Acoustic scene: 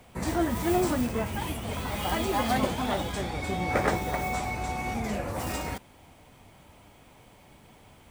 crowded indoor